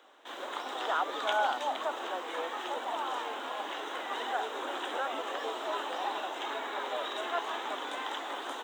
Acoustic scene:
park